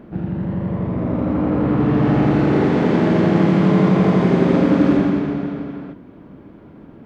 SteamPipe 1 Mechanical G#1
This sample is part of the "SteamPipe Multisample 1 Mechanical" sample
pack. It is a multisample to import into your favourite samples. The
sample is a sound that in the lower frequencies could be coming from
some kind of a machine. In the higher frequencies, the sound deviates
more and more from the industrial character and becomes thinner. In the
sample pack there are 16 samples evenly spread across 5 octaves (C1
till C6). The note in the sample name (C, E or G#) does not indicate
the pitch of the sound but the key on my keyboard. The sound was
created with the SteamPipe V3 ensemble from the user library of Reaktor. After that normalising and fades were applied within Cubase SX & Wavelab.
industrial, multisample, ambient